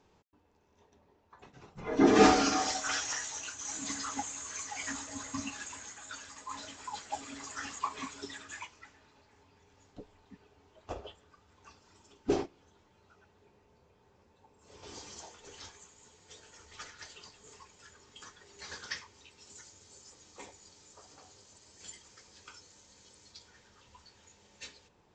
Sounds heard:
footsteps, running water, toilet flushing